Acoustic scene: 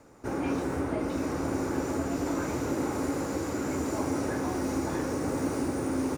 subway